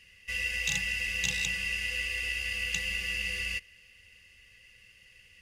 A Quantum hard drive manufactured in 1998 close up; spin up, writing, spin down.